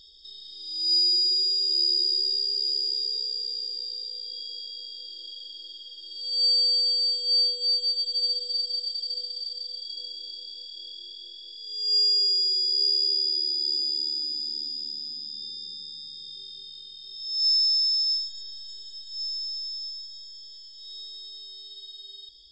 Eerie alien sound created with Alien Artifact VST synth and Ice FX filter. This is a seamless ambient loop intended for sci-fi games or creepy alien abduction horror movies. Part of my upcoming Alien Factory soundpack.
What is Ice FX? It's a special form of reverb filter which makes samples sound like cold ice, metallic hissing or whistling.